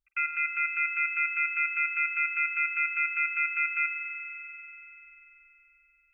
Phone Off-Hook Tone
Pulsing tone generated when landline phone is left off the hook. Beeping sound reminding you to hang up the phone. Created from scratch using signal generators.
Alert, Phone-Off-The-Hook, Hang-Up, Beep